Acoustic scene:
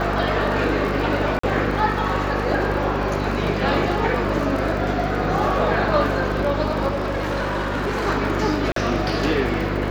crowded indoor